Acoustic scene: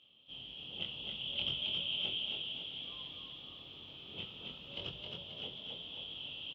car